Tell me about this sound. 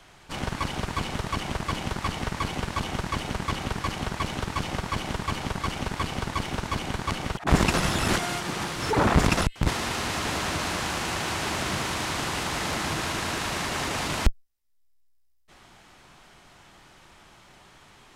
long radar glitch hiss
Casio CA110 circuit bent and fed into mic input on Mac. Trimmed with Audacity. No effects.
Table, Hooter, Bent, Casio, Circuit